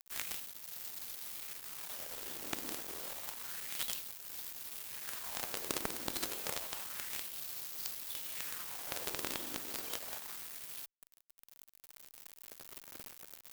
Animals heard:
Red-eyed Vireo